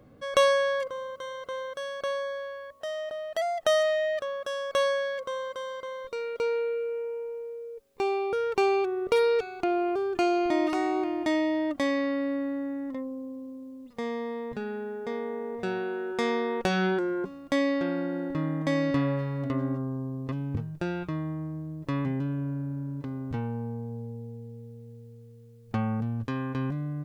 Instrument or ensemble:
acoustic guitar